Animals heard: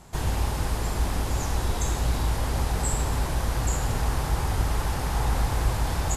unidentified bird